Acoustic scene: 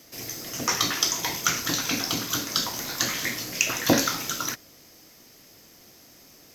restroom